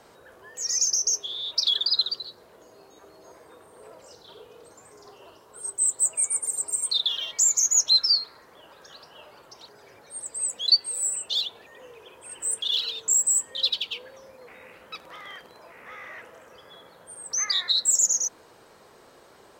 This is a European robin singing. It was recorded on the morning of 17th February, 2018 at Wrabness in Essex, UK. Recorded using a Sennheiser K6/ME66 attached to a Zoom H5.
The recording was edited with Audacity. No changes have been made to volume, pitch, etc. The only editing done has been to remove unwanted sounds. This has resulted in some shortening of intervals.
birdsong, European-robin, field-recording, nature